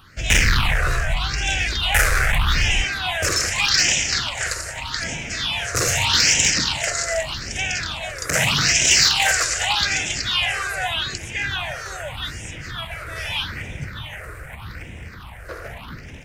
Pentecost1-Police-Crowd-Church-Explosion
I recorded this to use as a sound effect in a play called "Pentecost". The sounds I recorded were made by a college class in a theatre. I used a Crown SASS to make this recording. Here it is mixed with a sound clip from Syna-Max called War with other sounds as well to create the finished effect for the part of the play where the painting explodes. I also have just the crowd noise on here. After that the police jumed through the wall and started shooting people and I played a sound by Matt_G called m240.